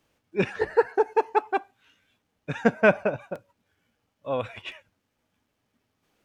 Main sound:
laughter